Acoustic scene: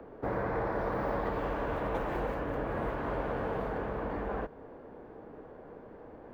car